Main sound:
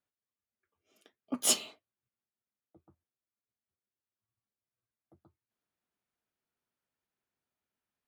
sneeze